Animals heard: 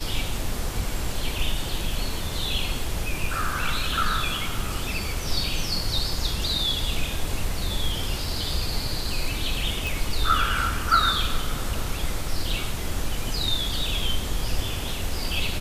American Crow, American Robin, Cedar Waxwing, Eastern Wood pewee, Louisiana Waterthrush, Pine Warbler, Red-eyed Vireo, Red-winged Blackbird